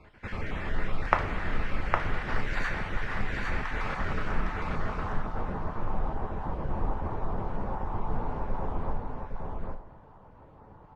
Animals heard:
Hermit Thrush